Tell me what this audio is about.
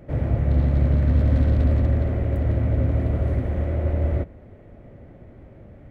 truck-inside-01
Inside the cabin of a haul truck, filled with sand, driving.
digging, driving, fieldwork, gears, haul, inside, loader, lorry, sand, transport, transportation, truck, volvo